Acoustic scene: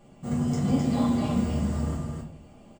bus